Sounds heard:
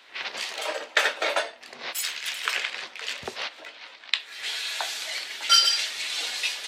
cutlery dishes, running water